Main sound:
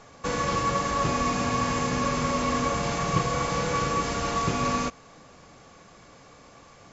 slide rail